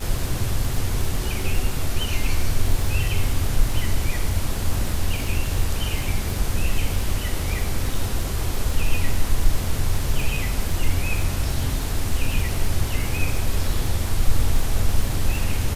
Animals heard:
American Robin